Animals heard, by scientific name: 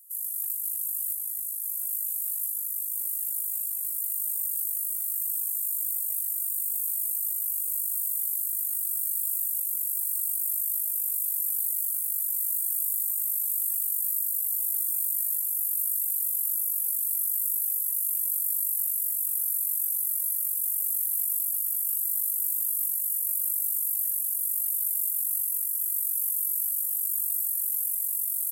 Bradyporus oniscus